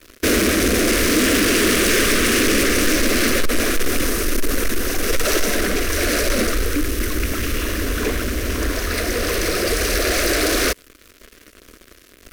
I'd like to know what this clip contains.
Ocean waves at Point Reyes.
oceanwaves-6&7 are from different parts of the same recording and edited to be combined and looped.
water, ocean, loop, close, slosh, splash, waves, sea, Point-Reyes, seashore, field-recording